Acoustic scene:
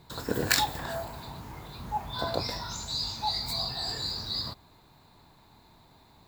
park